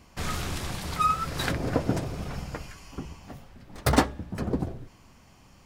auto car pull up on gravel, door open close, trunk open close various
auto, car, pull, trunk